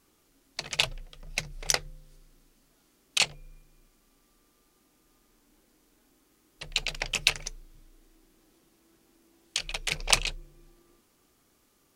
rattling old phone
This is the sound of an old brass and bakelite Bell telephone being picked up, rattled and put down again.